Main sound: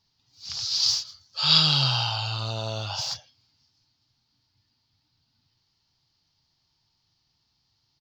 sigh